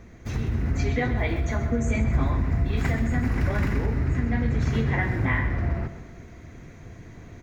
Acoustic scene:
bus